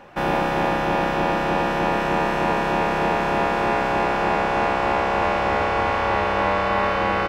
Time Nightmares - 07
Time dilation dilated into concave ambient drone washes.